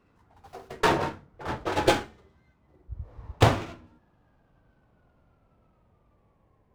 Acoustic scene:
kitchen